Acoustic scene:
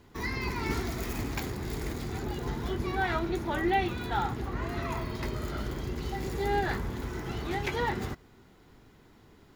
residential area